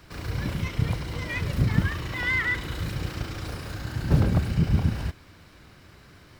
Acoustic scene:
residential area